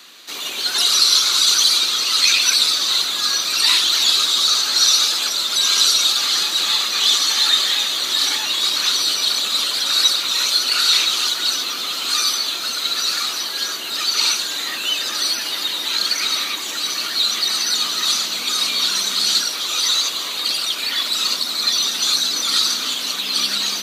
Birds - Australian outback
Recording on iPhone while camping in Australian outback. Pretty wild and loud but may be useful for one of your projects.
australia, birds, birdsong, country, field-recording, nature, spring